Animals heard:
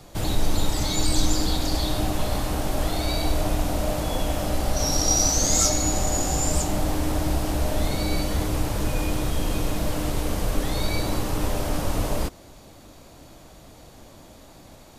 Barred Owl, Blackburnian Warbler, Hermit Thrush, Ovenbird